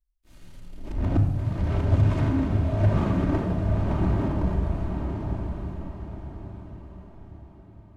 mp bullroarer
Fluid low frequency sequence, processed.
processed, rumble, low-frequency, fuid